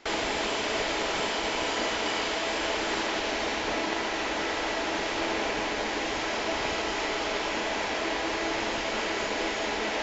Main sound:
fan